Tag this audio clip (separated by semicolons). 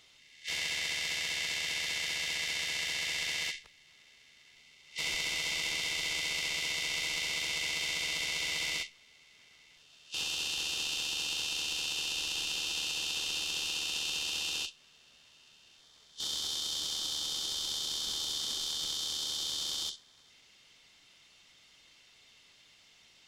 Kulturfabrik; Synthesizer